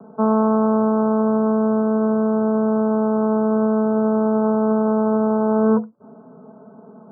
Single Vuvuzela blown in studio. Unprocessed.
africa, wm, football, soccer, vuvuzela, horns, south